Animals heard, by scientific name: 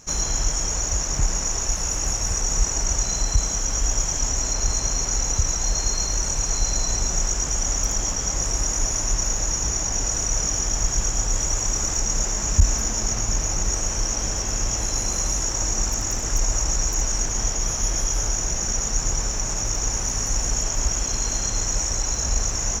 Ducetia japonica